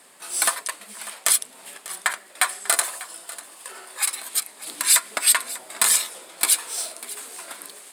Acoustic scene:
kitchen